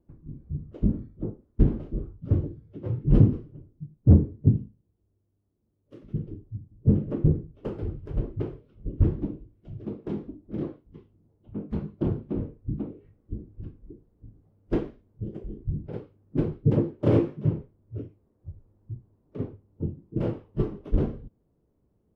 Thumping/fighting from upstairs
The sound of thumping and crashing, through a wall or ceiling.
Recorded for use on stage as the upstairs neighbours in a block of flats fighting, but could also be used to suggest banging around or general disruption from other tenants.
Recorded on a Zoom iQ7, then mixed to mono.
apartments, banging, fight, fighting, flats, footsteps, hit, noise, thump, thumping, upstairs